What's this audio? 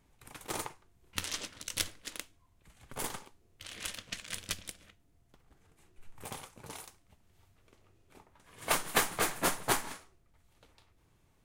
Opening a Scrabble box, dealing with the wooden tiles.